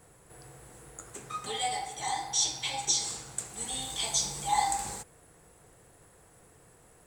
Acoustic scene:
elevator